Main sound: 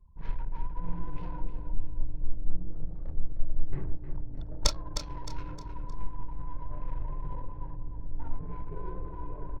mosquito